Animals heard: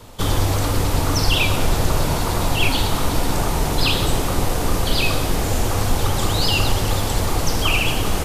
Eastern Wood pewee, Red-eyed Vireo, Unknown Mammal